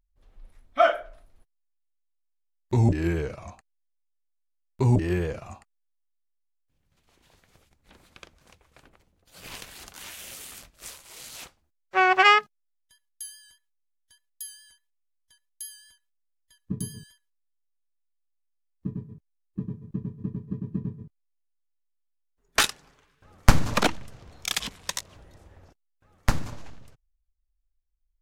horror theme
school, cool, synthesized, project, crunch, music, saturday